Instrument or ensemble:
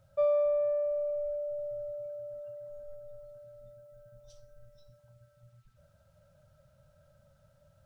strumstick